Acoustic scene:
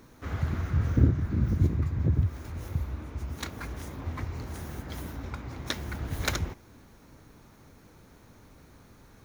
street